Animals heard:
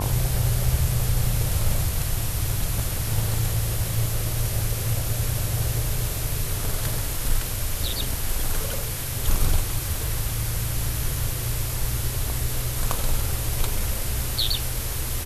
Eurasian Skylark